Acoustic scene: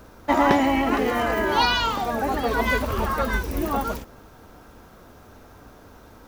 park